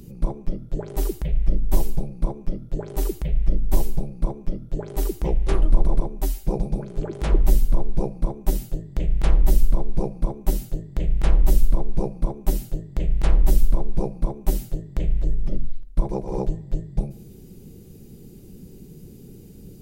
I created this vocal percussion loop using my voice, Hydrogen, and Audacity.